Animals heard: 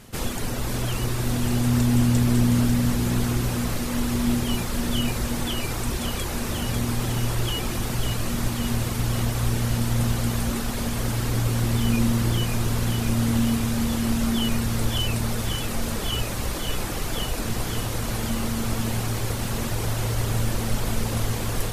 American Robin